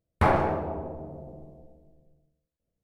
Single hit on a small barrel using a drum stick. Recorded with zoom H4.
single-hit, percussive, barrel, metal